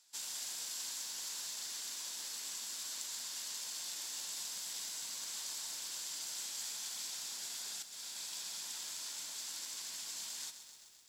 The sound of Copper Creek Falls at Disney's Wilderness Lodge
waterfall, water, nature, ambience, flow